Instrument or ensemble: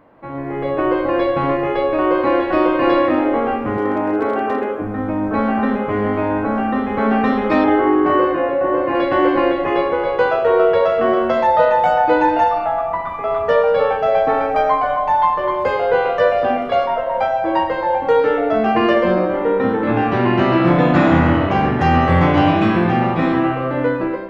solo piano